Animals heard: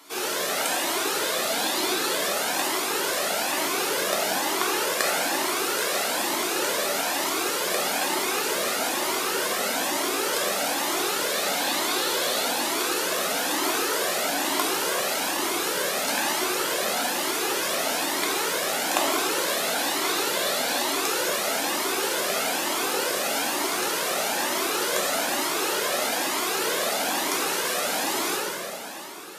Ovenbird